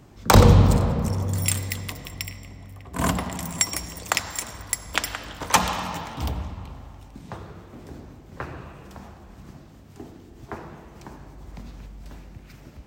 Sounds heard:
door open close, footsteps, keychain